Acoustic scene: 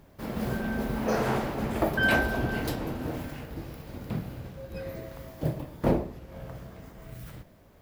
elevator